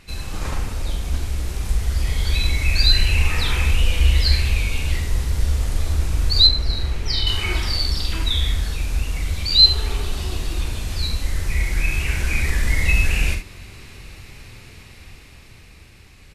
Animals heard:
Hawaii Creeper, Red-billed Leiothrix